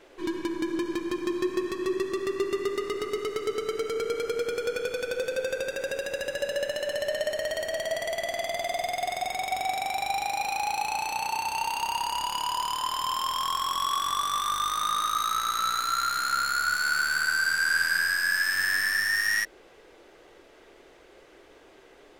Edm Strontium Sweep with reverb
an upsweep for edm type music dubstep, trance etc etc
strontium, edm, sylenth1, reverb, create, effect, sweep, synth, FX, using